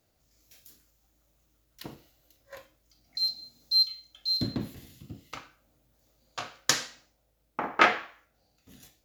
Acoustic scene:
kitchen